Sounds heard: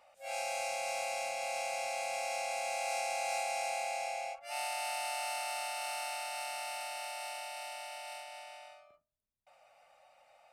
harmonica, musical instrument, music